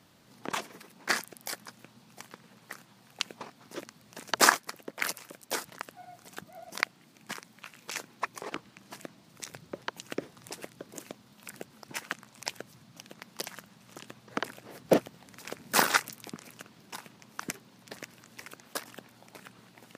Walking on a gravel road. Enjoy!
walk, steps, walking, footsteps, stones, footstep, running, grind, pebbles, crunch, foot, gravel, step